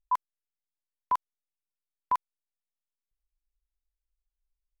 1k bleeps -18dBFS 3 Seconds
BLEEPS, LINE, UP